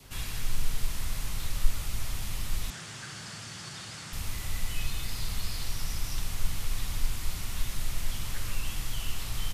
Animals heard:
Northern Parula, Scarlet Tanager, Yellow-rumped Warbler